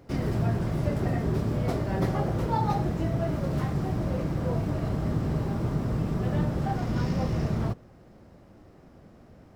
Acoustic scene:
subway